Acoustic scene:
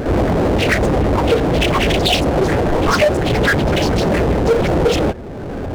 park